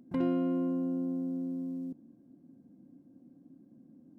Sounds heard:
electric guitar, guitar, plucked string instrument, musical instrument, music